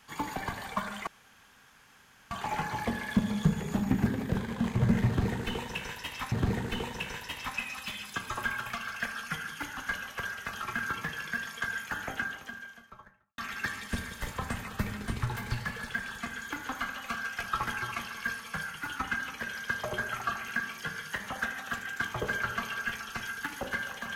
qy700juno106+harmonizer
A repeating synth line with recorded cutoff and effects changes
analog, delay, pitchshifter, synth, synthesizer